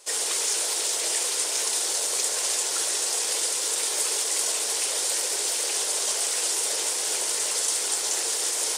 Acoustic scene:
restroom